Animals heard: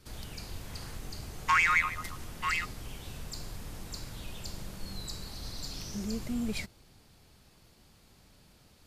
Black-throated Blue Warbler, Eastern Chipmunk